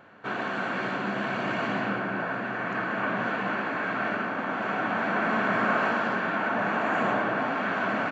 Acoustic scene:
street